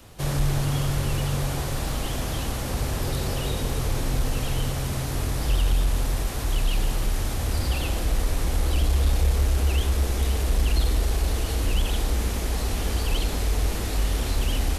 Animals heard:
Red-eyed Vireo